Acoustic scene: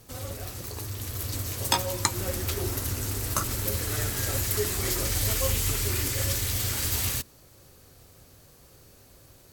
restaurant